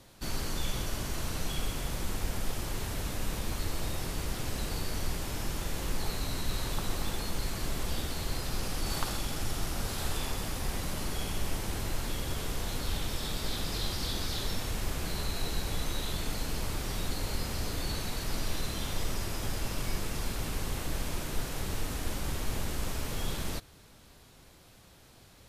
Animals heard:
Blue-headed Vireo, Ovenbird, Unknown, Winter Wren